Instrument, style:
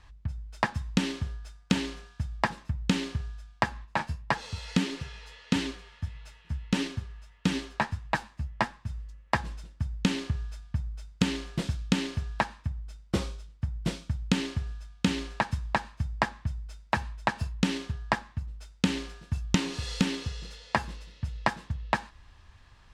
drum kit, reggae